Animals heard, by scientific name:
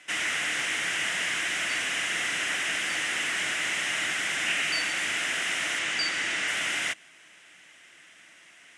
Barbitistes serricauda